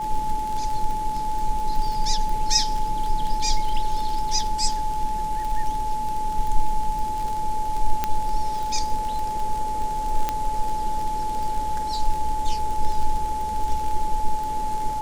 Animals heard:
Chinese Hwamei, Hawaii Amakihi